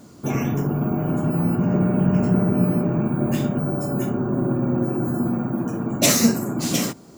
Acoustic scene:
bus